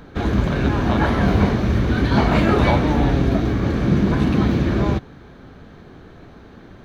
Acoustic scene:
subway